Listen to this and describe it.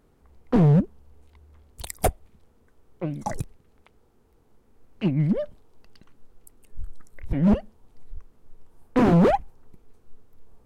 Dog Sounds Gulp Chew Swallow
This sound has many different dog type swallows chews and gulping. I was trying to this for my mobile app game. Listen to it you may find what you need. The quality is ok and some are really bad. Good luck!